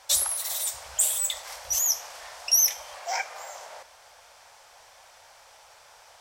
Two Long-tailed Macaques calling to each other. Recorded with a Zoom H2.
field-recording, macaque, monkey, primates, squeak, zoo